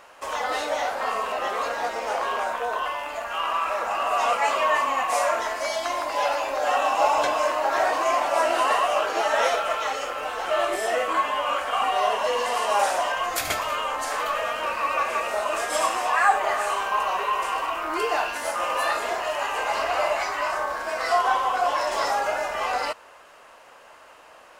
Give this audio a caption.
bar with opera
The sound is like in a bar in Spain with background a man singing opera like a radio.
bar, people